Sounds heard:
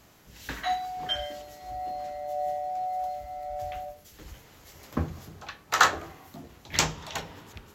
bell ringing, door open close, footsteps